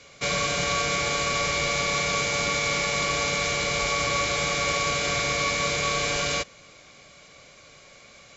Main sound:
pump